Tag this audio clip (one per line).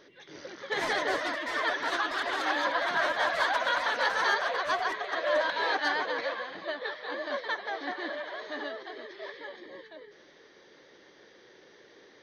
crowd
laughing
walla